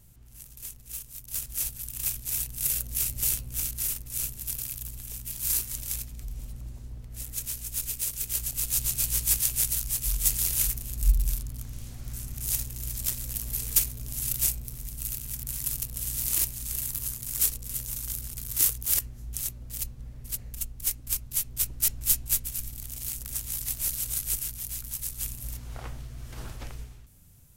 Rubbing tooth brushes against each other, recorded with Neumann TLM103
brush, brushes, friction, rubbing